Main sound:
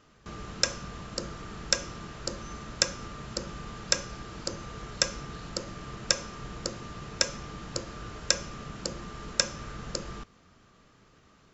valve